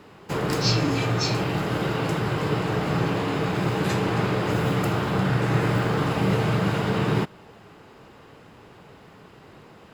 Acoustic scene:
elevator